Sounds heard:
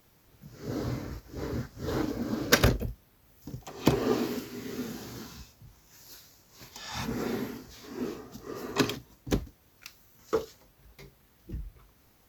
wardrobe drawer open close